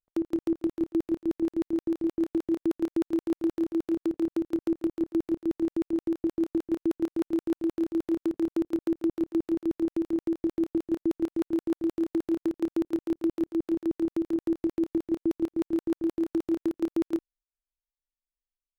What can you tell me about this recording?
Volume oscillation2
A volume oscillation.